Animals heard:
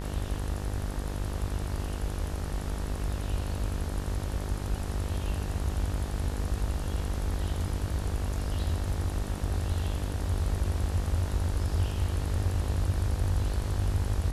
Red-eyed Vireo